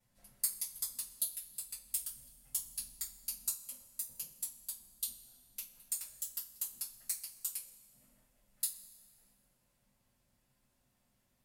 mysound Regenboog Abdillah
Sounds from objects that are beloved to the participant pupils at the Regenboog school, Sint-Jans-Molenbeek in Brussels, Belgium. The source of the sounds has to be guessed.
Belgium, Brussels, Jans, Molenbeek, mySound, Regenboog, Sint